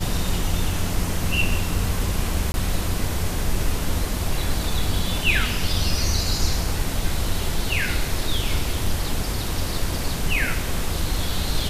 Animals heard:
Chestnut-sided Warbler, Ovenbird, Veery